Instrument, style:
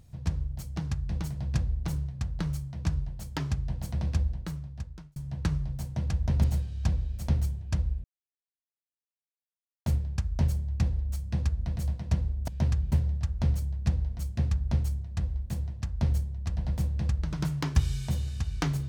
drum kit, jazz